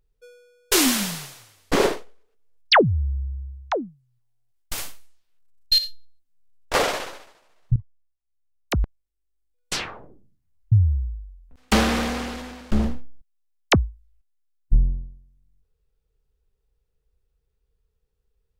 PULSE2 ANALOGUE DRUM SAMPLE CHAIN x 16
SAMPLE CHAIN for octatrack
octatrack, SAMPLE